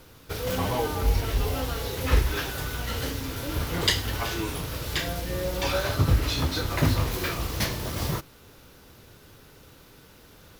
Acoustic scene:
restaurant